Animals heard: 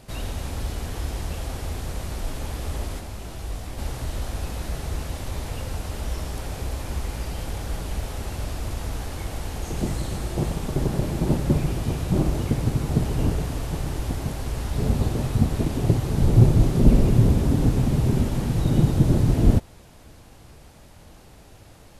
unidentified bird